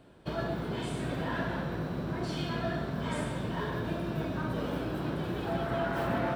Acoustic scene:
subway station